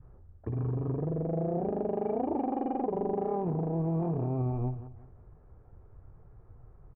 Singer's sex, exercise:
male, arpeggios